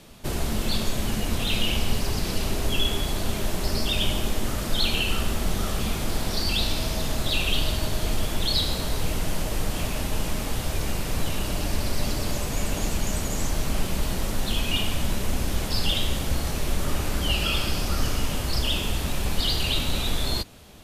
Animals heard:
American Crow, Black-and-white Warbler, Black-throated Blue Warbler, Red-eyed Vireo, Winter Wren